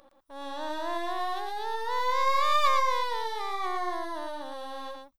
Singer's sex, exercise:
female, scales